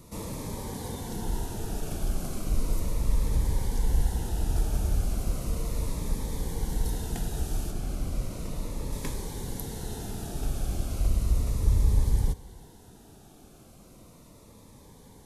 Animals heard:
Red-winged Blackbird